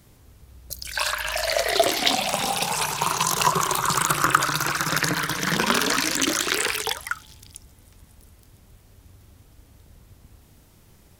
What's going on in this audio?
Water poured into a glass. A selection of 4 microphones and 3 different pour rates but labelling has been lost! Microphones were: Beyer MCE86, Samson C03 on super-cardioid, Behringer C2, AKG C1000 on hyper-cardioid. All the same placement (selected for splash, glass ring and bubbles); Behringer UB802 mixer and Zoom H1 recorder.
glass, liquid, pour, pouring, splash, trickle, water